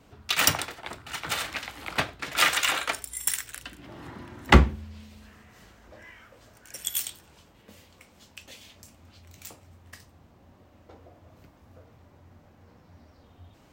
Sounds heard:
door open close, footsteps, keychain, wardrobe drawer open close